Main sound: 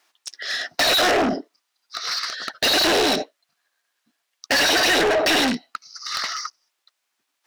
throat clearing